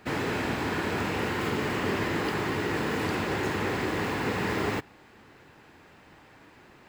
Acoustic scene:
subway station